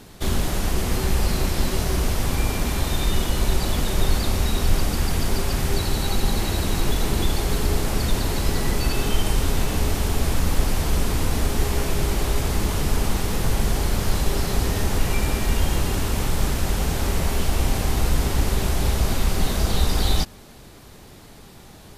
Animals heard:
Black-throated Blue Warbler, Hermit Thrush, Ovenbird, Winter Wren